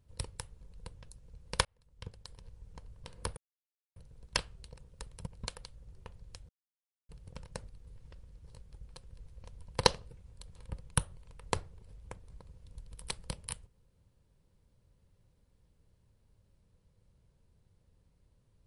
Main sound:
fire